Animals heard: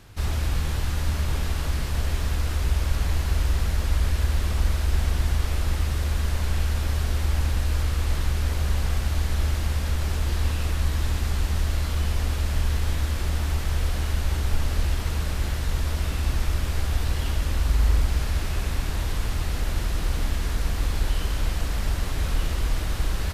Red-eyed Vireo